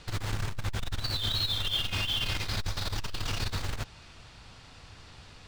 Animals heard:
Ovenbird, Red-eyed Vireo, Veery